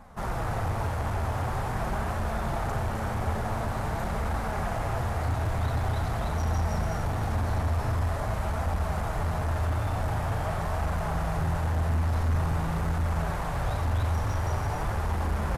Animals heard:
American Goldfinch